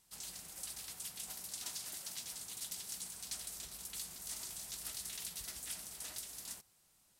Blackbird in the rain
Heavy rain is falling, but there is still one blackbird singing now and then
recorded with a Tascam DR40 field recorder
blackbird, rain